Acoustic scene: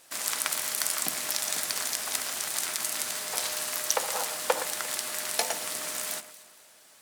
kitchen